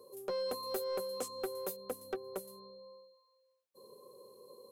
Hmasteraz130bpm FeelGoodTime A
130bpm, ambient, chill, feelgood, happy, loops